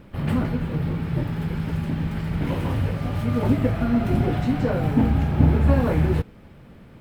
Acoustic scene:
bus